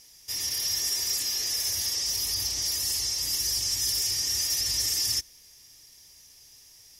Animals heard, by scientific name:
Thopha saccata